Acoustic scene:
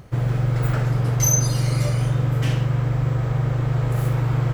elevator